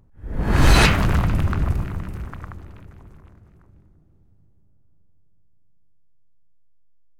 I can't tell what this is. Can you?
Swish hit (13lrs)
Normal swish hit sound. The sound consists of 13 layers. The layers have samples, and synthesis elements.
I ask you, if possible, to help this wonderful site (not me) stay afloat and develop further.
boom, boomer, cinematic, effect, film, filmscore, fx, game, hit, impact, interface, metal, motion, move, movie, riser, riser-hit, score, sfx, sound, sounddesign, stinger, swish-hit, swoosh, trailer, transition, whoosh, woosh, woosh-hit